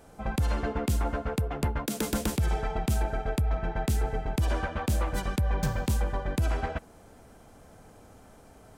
Synthwave 120bpm
This sound was created with layering and frequency processing.
BPM 120
Synthwave, Beat, 120bpm, Music, Loop, Vintage, Retrowave, LoFi, Background, Dance, Electro